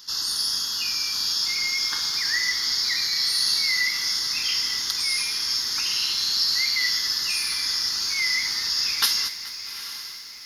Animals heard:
Hauxwell's Thrush, Long-billed Woodcreeper, unidentified bird